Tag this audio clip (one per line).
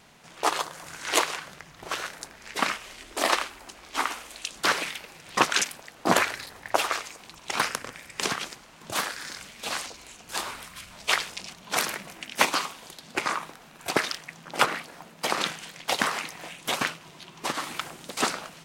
boots
footsteps
mud
muddy
mud-squish
natural
natural-sounds
sound
sound-clip
sound-design
sound-effect
walking